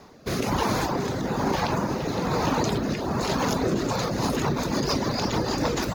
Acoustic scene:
park